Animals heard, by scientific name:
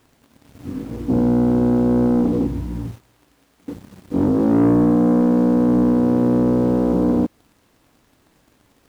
Chorthippus mollis